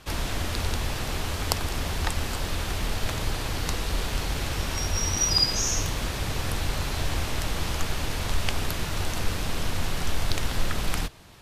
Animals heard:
Black-throated Green Warbler